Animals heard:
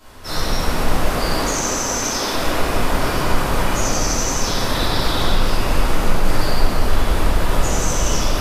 Dusky Flycatcher, MacGillivray's Warbler, Mountain Chickadee, Red-breasted Nuthatch